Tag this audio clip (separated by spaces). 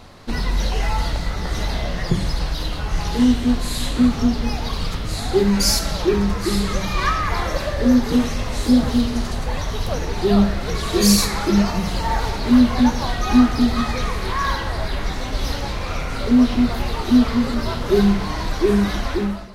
Zoo Barcelona animals Spain calao birds field-recording ZooSonor